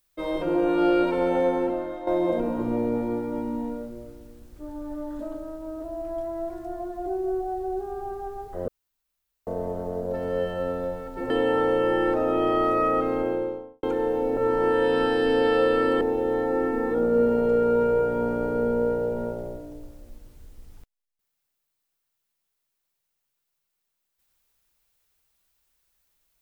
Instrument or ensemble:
wind octet